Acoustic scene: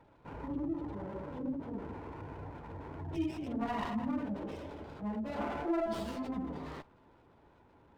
subway station